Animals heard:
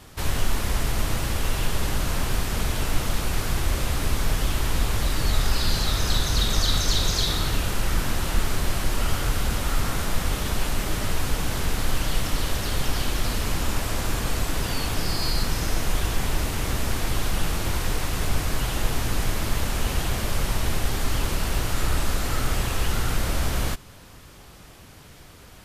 American Crow, Black-throated Blue Warbler, Blackburnian Warbler, Ovenbird, Red-eyed Vireo